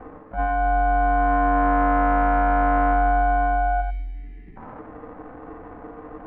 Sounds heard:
wind instrument and woodwind instrument, musical instrument, music